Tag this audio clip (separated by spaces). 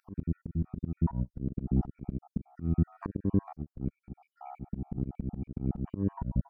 bass dance electro electronic loop synth techno trance